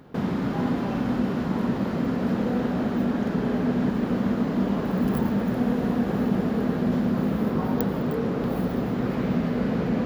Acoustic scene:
subway station